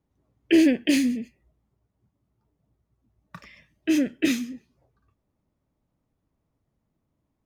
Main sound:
throat clearing